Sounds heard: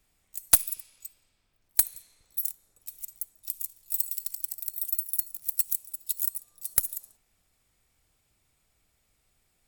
keys jangling, domestic sounds and home sounds